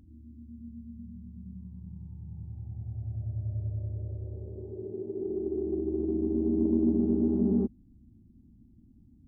21 sec woosh
FX, Sci-Fo, Swoosh, whip, whoosh